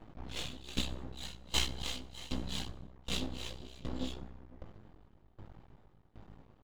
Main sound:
sniff